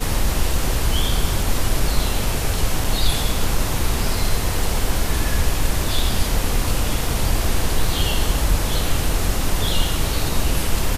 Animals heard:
Blue-headed Vireo